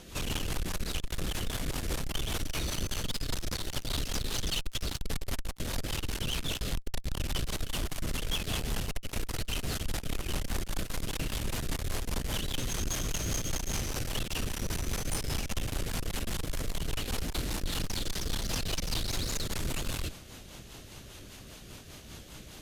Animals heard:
Black-and-white Warbler, Black-throated Green Warbler, Chestnut-sided Warbler, Downy Woodpecker, Ovenbird, Red-eyed Vireo